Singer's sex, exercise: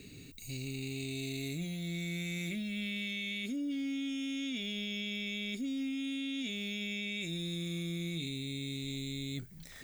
male, arpeggios